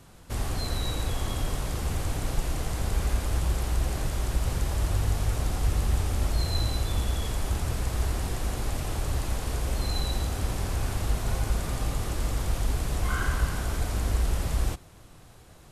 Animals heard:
Black-capped Chickadee, Red-bellied Woodpecker